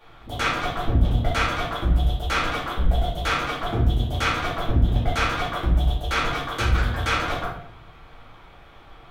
abstract-electrofunkbreakbeats 126bpm-directorscut
this pack contain some electrofunk breakbeats sequenced with various drum machines, further processing in editor, tempo (labeled with the file-name) range from 70 to 178 bpm. (acidized wave files)
abstract, beat, breakbeats, club, dance, distorsion, dj, drum, drum-machine, effect, electro, elektro, filter, funk, hard, heavy, house, loop, percussion, phat, processing, producer, reverb, rhytyhm, soundesign, techno